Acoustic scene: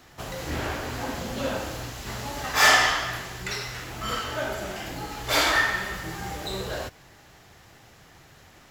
restaurant